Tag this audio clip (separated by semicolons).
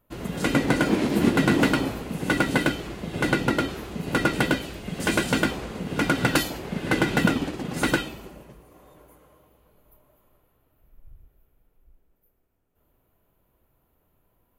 crossing; environmental-sounds-research; field; industrial; rail; train